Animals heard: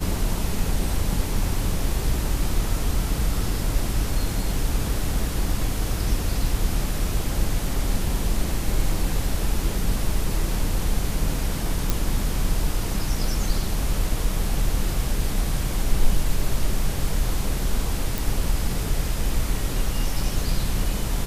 Black-throated Green Warbler, Hermit Thrush, Magnolia Warbler, Red-breasted Nuthatch